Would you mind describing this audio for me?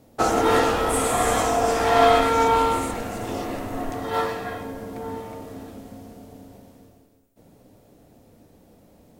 a big crash